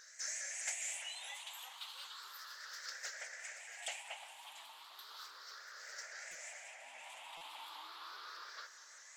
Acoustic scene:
bus